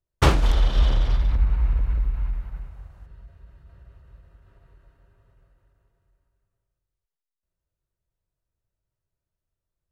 This is a mix of deep boom sounds I mixed together. Probably like 30 or more sounds to get just what I wanted, even my own voice mixed in there somewhere. Figured others might find this useful. This is the version which is pitched even lower then the normal one I made.
Might as well say what I used this for. So in making a big huge video for my family, where I've filmed them doing certain things and not tell them why, to which I'll present the video when we all get together for Christmas eve, 2019. Theres also a part where I hosted a picnic, filmed everyone, and then asked them to karate chop or kick towards the camera. The next day I went with a crew and filmed ninjas around the park. Edited together with the family attacking the ninjas then the ninjas falling back and exploding with a particle effect on After Effects. This is an edited version from the main sound heard when that happens. I made a few others using the base sound.